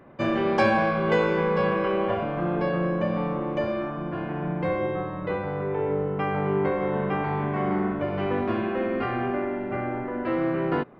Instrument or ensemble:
solo piano